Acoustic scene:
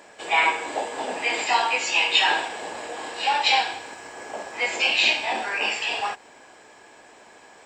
subway